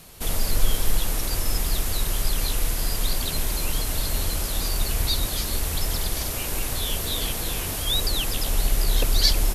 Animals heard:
Eurasian Skylark, Hawaii Amakihi